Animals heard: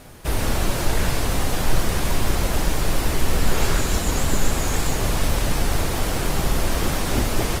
Black-and-white Warbler